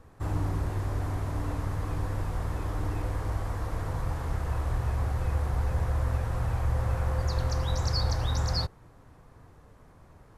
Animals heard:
American Goldfinch, Blue Jay